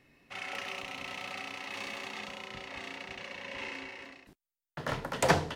HAMOUDA Sirine 2014 2015 creakingDoor
Second track (7 seconds)
I recorded a door and i changed the speed rate (-22.641).
I increased the volume (+40%)
Typologie (Cf. Pierre Schaeffer) : V (Continu varié)
Morphologie (Cf. Pierre Schaeffer) :
1- Masse:
- Son "cannelé"
2- Timbre harmonique: terne
3- Grain: rugueux
4- Allure: plusieurs vibrato
5- Dynamique : l’attaque du son est violent
6- Profil mélodique: glissante, avec une séparation vers la fin
7- Profil de masse
Site : 1 strat de son qui descend dans le grave.
Calibre :
door, squeak, creak, hinge